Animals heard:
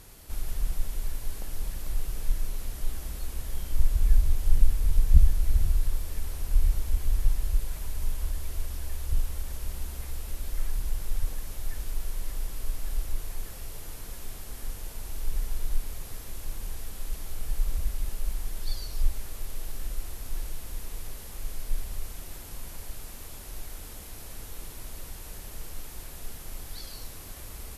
Hawaii Amakihi